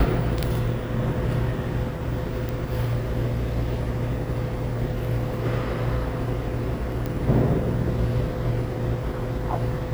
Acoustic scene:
elevator